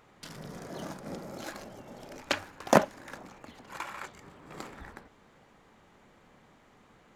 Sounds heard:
skateboard, vehicle